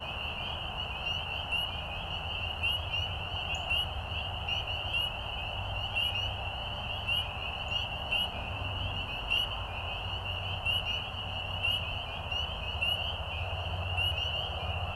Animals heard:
Northern Cardinal